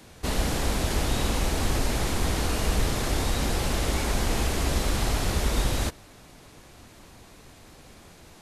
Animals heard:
Eastern Wood-Pewee